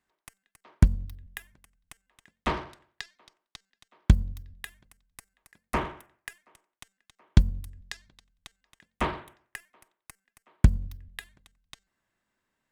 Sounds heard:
drum kit, percussion, musical instrument, music